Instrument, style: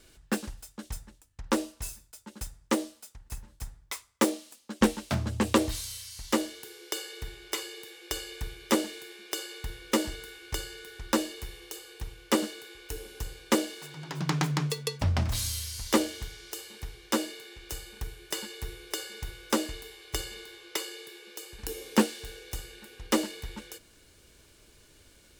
drum kit, funk